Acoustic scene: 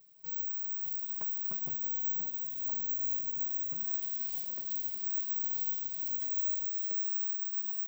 kitchen